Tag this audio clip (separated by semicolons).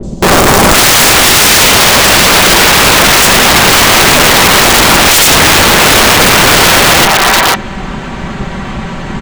PAISAJE-SONORO; SOUNDSCAPE; VECTORES-SONOROS